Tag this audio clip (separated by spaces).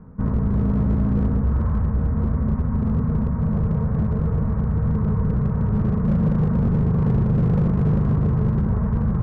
campground airy haunting ambience shit wood outhouse receptacle